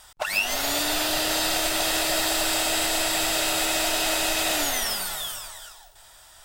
BEAT09MT
A sample of my Sunbeam Beatermix Pro 320 Watt electric beater at high speed setting #4. Recorded on 2 tracks in "The Closet" using a Rode NT1A and a Rode NT3 mic, mixed to stereo and processed through a multi band limiter.
appliance, beater, electric, kitchen